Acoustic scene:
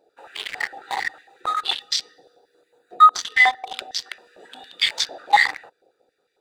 elevator